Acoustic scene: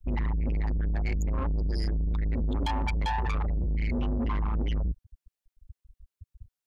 car